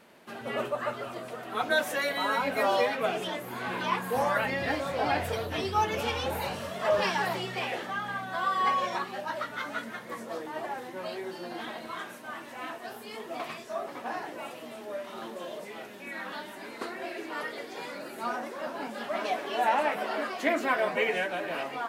Recorded in the Field Office, a noisy Texas dive bar, full of beer drinkers and loud friends.
crowd, dive-bar, field-office, party